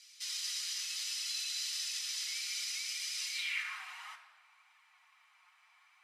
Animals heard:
Tufted Titmouse